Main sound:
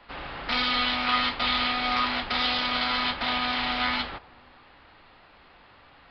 slide rail